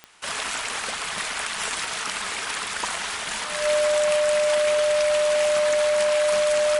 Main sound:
stream or river